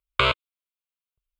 Synth Bass 012
A collection of Samples, sampled from the Nord Lead.
bass, lead, nord, synth